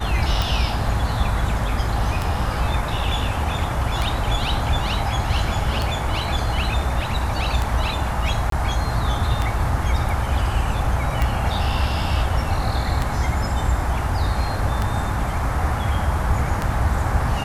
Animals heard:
Black-capped Chickadee, Gray Catbird, Northern Flicker, Red-winged Blackbird, Song Sparrow, Tufted Titmouse, White-breasted Nuthatch